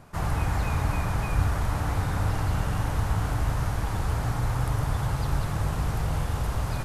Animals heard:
Tufted Titmouse